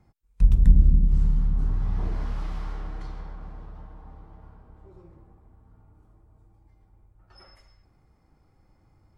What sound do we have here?
Percussive sounds recorded by hitting with the hands a steel plate, part of the exhaust of a giant engine.
cinematic, dark, deep, gloomy, machine, mistery, movie, percussion, plate, steel, steeldrum